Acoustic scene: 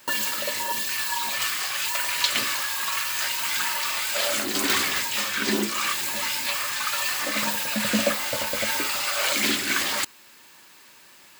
kitchen